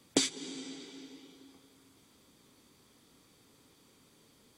Power Snare 4
A series of mighty, heavy snare hits. Works good with many electronic music subgenres.